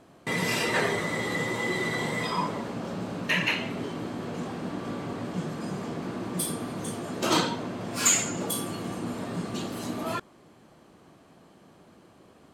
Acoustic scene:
cafe